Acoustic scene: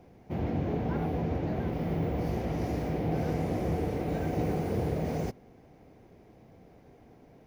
subway